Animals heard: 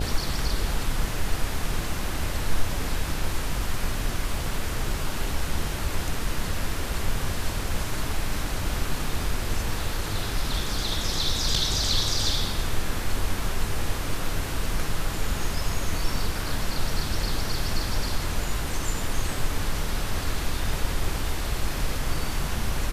Brown Creeper, Ovenbird